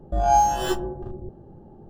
The sound of a Samurai narrowly missing your jugular vein with his katana in slow motion.
glitch, reaktor, idm, electronic, sweep